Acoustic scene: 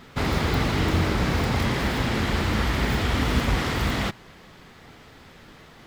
street